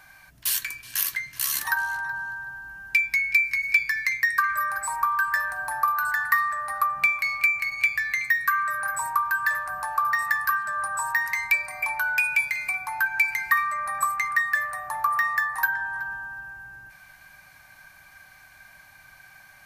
An automatic music box playing Beethoven's Fur Elise. Recorded with an iPhone, added compression and a little tape echo.